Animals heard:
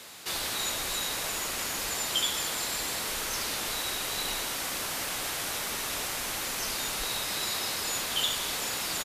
Golden-crowned Kinglet, Mountain Chickadee, Western Tanager, Yellow-rumped Warbler